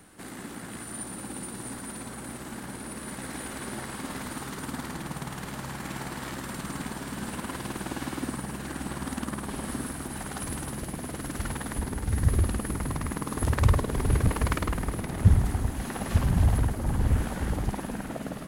EuroCopter AS350B3 take-off
helicopter, take, EuroCopter, off